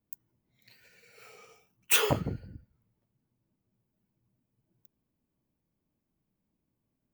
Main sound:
sneeze